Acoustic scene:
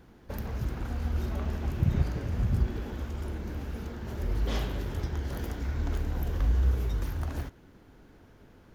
residential area